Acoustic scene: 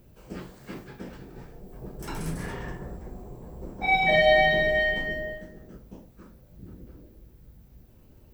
elevator